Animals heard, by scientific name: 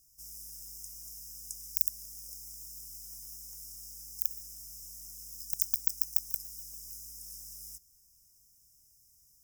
Poecilimon deplanatus